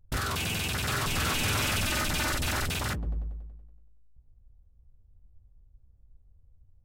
Terror Harsh Noise
Harsh digital fuck-up.
static, painful, error, destruction, rhythmic-noise, electric, digi, noisy, terror, harsh, electricity, noise, digital, digital-noise